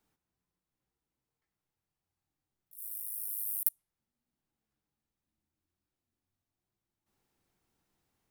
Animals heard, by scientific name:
Acrometopa servillea